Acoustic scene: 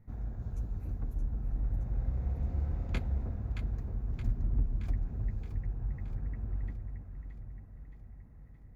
car